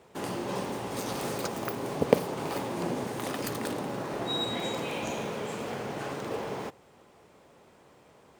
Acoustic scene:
subway station